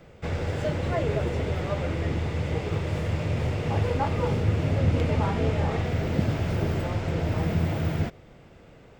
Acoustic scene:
subway